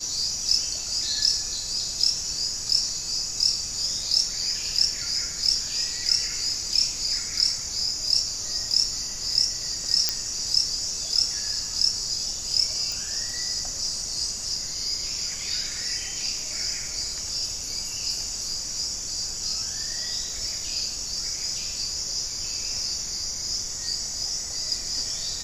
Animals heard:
Black-faced Antthrush, Black-faced Cotinga, Buff-breasted Wren, Forest Elaenia, unidentified bird